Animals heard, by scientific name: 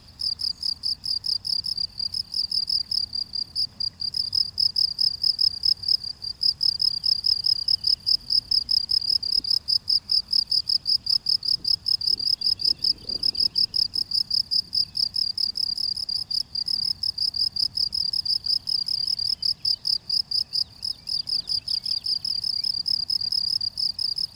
Gryllus campestris